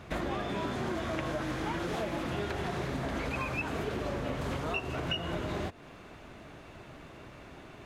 pochód 3 króli poznań 060118 001
06.01.2018: before the Three Kings procession in the center of Poznan (Poland). It's annual tradition. The procession goes from Freedom Square throug Paderewskiego street to Old Town Square. Noise of passing by people, whistle of policeman, noise of traffic. No processing. Recorder Marantz PMD661MKII + shure vp88.
street, field-recording, city, Poland, noise, Poznan, cars, procession, crowd, traffic, whistle